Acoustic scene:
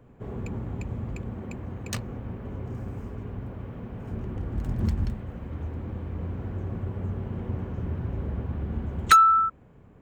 car